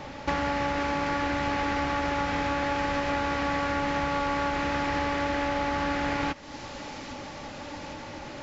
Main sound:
fan